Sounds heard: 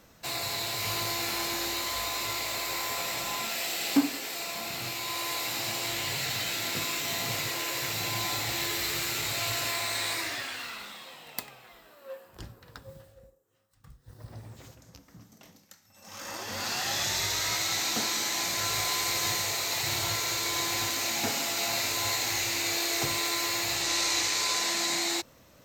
door open close, footsteps, vacuum cleaner